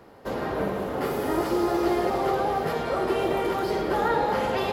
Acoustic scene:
crowded indoor